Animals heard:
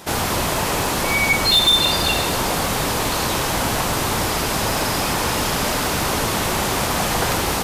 Hermit Thrush, Pine Warbler